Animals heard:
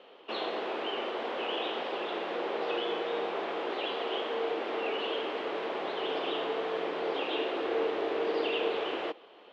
Red-eyed Vireo